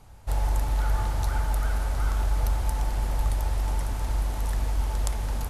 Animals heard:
American Crow